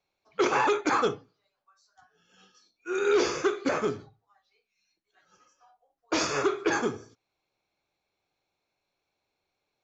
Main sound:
cough